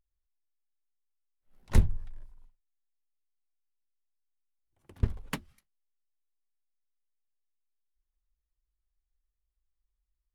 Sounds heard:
motor vehicle (road), vehicle